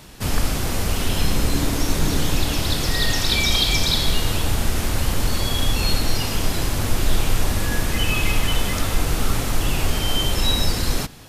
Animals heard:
Hermit Thrush, Ovenbird, Red-eyed Vireo